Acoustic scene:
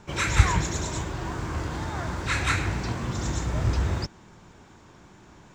park